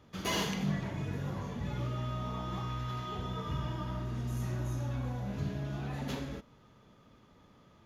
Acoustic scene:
cafe